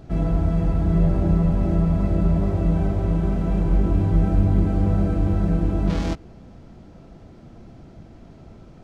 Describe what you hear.
Invalid Argument
Perfect background music for urbex, sci-fi, or horror films.
creepy, analog, synth, dark, atmospheric